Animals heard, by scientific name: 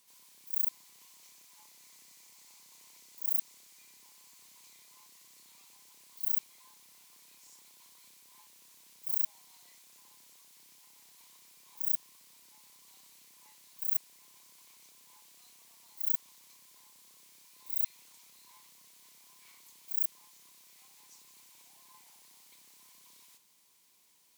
Pterolepis spoliata